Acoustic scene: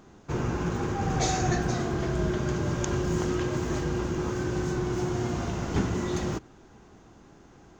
subway